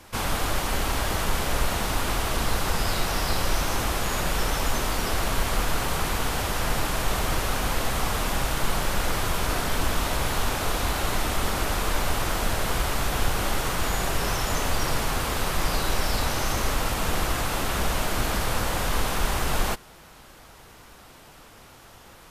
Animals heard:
Black-throated Blue Warbler, Brown Creeper